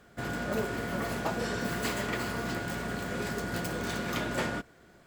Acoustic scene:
cafe